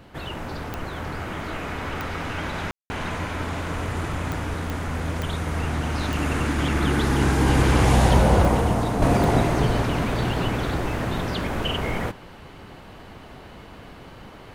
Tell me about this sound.
A car passing on a dirt road in the woods with a river close by and birds chirping